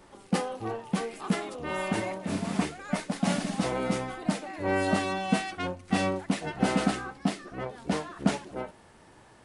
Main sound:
trumpet